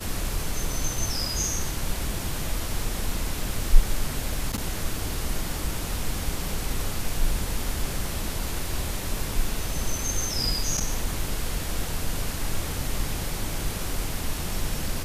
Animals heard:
Black-throated Green Warbler